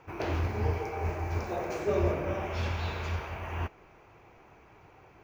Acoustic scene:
elevator